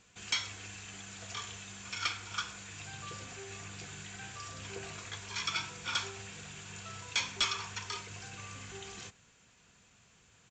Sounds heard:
cutlery dishes, phone ringing, running water